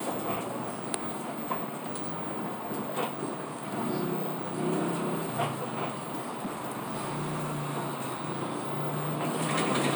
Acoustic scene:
bus